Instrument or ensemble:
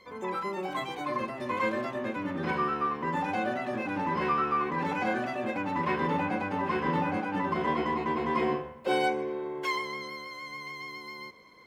accompanied violin